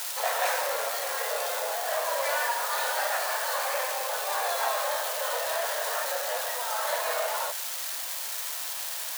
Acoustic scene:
crowded indoor